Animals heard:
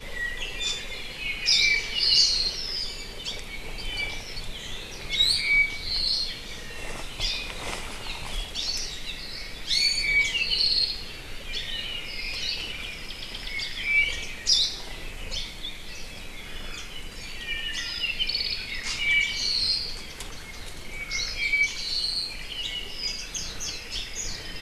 Apapane, Hawaii Akepa, Hawaii Creeper, Iiwi, Warbling White-eye